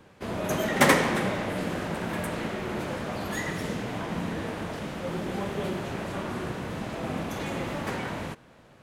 Recording made on 17th feb 2013, with Zoom H4n X/y 120º integrated mics.
Hi-pass filtered @ 80Hz. No more processing
Interior from green park underground station on london. in front of control doors